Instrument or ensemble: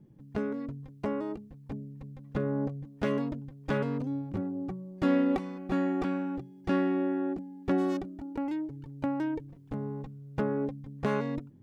acoustic guitar